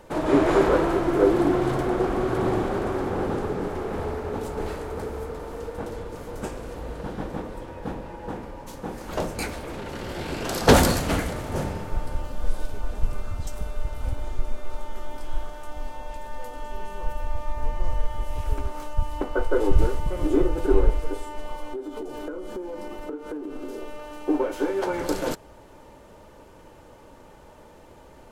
Moscow subway ride - Orange line - Novye Cheremushki to Leninskiy Prospekt XY mics
Moscow subway ride - Orange line - Novye Cheremushki to Leninskiy Prospekt
train interior, with stops, announcements, people talking
Roland R-26 XY mics
wagon, station, Russia, Moscow, ride, subway, Russian, doors, people, underground, train, metro, orange-line, announcement, field-recording